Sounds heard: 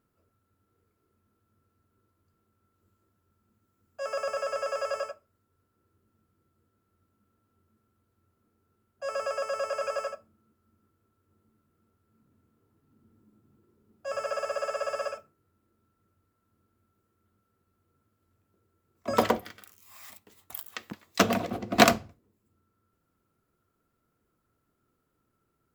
door open close, phone ringing